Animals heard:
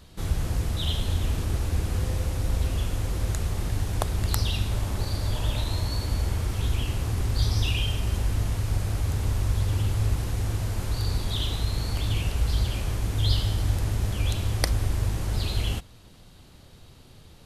Eastern Wood-Pewee, Red-eyed Vireo